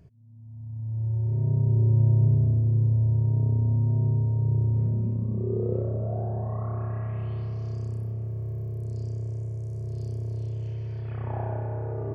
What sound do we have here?
Retro Sci-Fi, horror 03
Playing around with amplitude modulation on a Doepfer A-100 modular synthesizer.
I used two A-110 oscillators.
Spring reverb from the Doepfer A-199 module.
Recorded with a Zoom H-5 in March 2016.
Edited in ocenaudio.
It's always nice to hear what projects you use these sounds for.
Please also check out my pond5-profile for more: